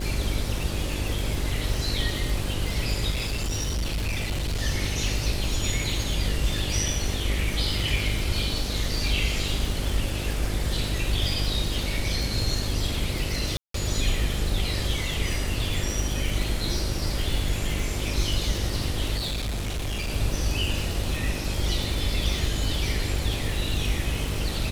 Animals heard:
Common Yellowthroat, Gray Catbird, Northern Cardinal, Ovenbird